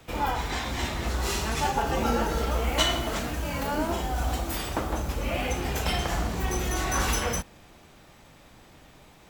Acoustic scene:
restaurant